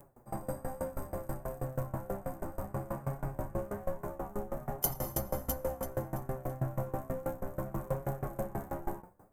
Horror ambiance created using Kontakt Player
Horror, Ambient, Drone, Synth, Atmosphere, Ambiance